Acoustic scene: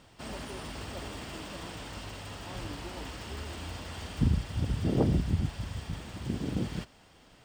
street